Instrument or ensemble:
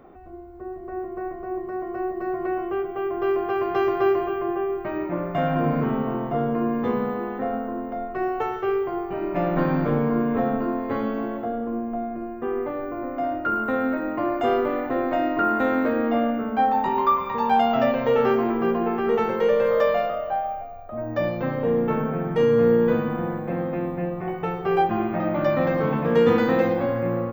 solo piano